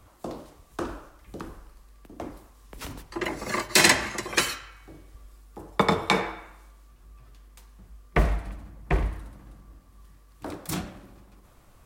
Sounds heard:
cutlery dishes, footsteps, wardrobe drawer open close